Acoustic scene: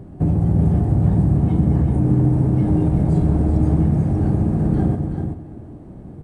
bus